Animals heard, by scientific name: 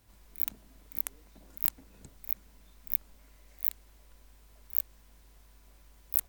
Phaneroptera nana